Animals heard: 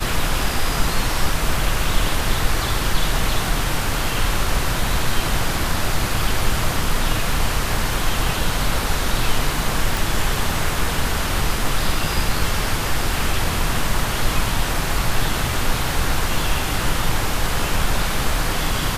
Black-throated Green Warbler, Ovenbird, Red-eyed Vireo